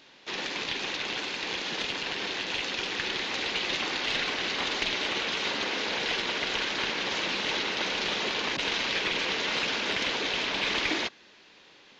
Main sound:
rain